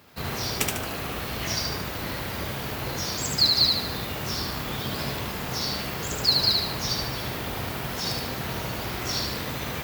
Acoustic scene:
park